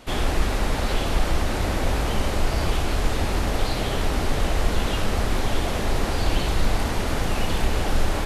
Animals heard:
Red-eyed Vireo